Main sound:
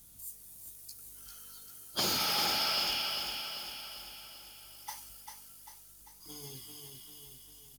sigh